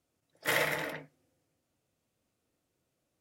6 Caña de pescar
Fishing Rod Sound
Sound, Rod, Fishing